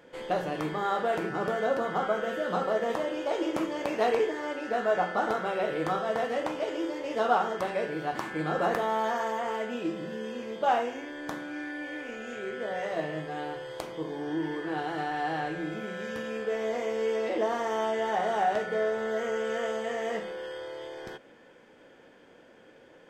Carnatic varnam by Prasanna in Saveri raaga
Varnam is a compositional form of Carnatic music, rich in melodic nuances. This is a recording of a varnam, titled Sarasuda Ninne Kori, composed by Kotthavaasal Venkatrama Iyer in Saveri raaga, set to Adi taala. It is sung by Prasanna, a young Carnatic vocalist from Chennai, India.
music, carnatic, carnatic-varnam-dataset, iit-madras, varnam, compmusic